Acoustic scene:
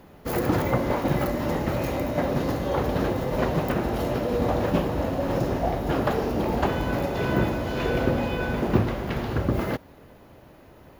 subway station